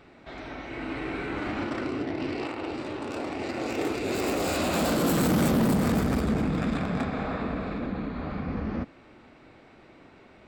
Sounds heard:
aircraft, vehicle